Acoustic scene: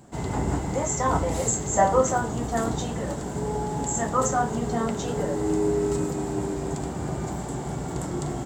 subway